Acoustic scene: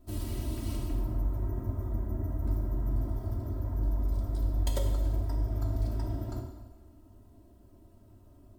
car